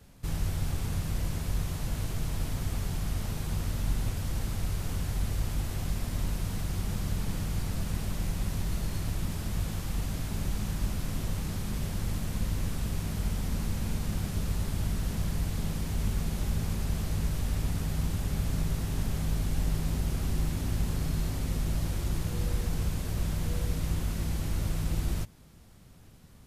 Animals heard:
Black-throated Green Warbler, Mourning Dove